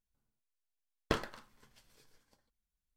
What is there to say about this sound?
#6 Hard Poke
Hard, hit, impact, Poke